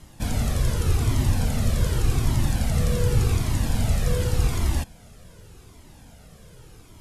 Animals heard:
Mourning Dove